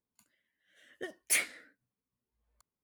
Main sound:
sneeze